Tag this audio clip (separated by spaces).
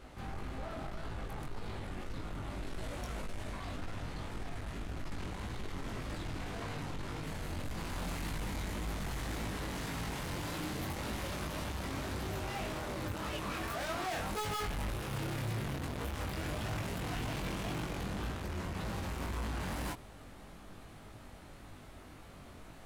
walking multicultural Cars Brooklyn laundromat